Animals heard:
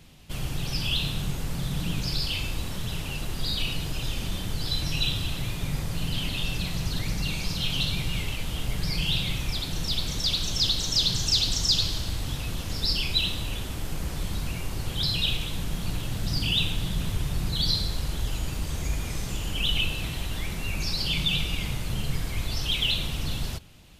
Blackburnian Warbler, Ovenbird, Red-eyed Vireo, Rose-breasted Grosbeak